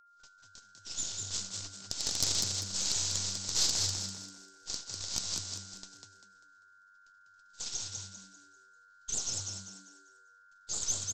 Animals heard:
Black-throated Green Warbler, Red-eyed Vireo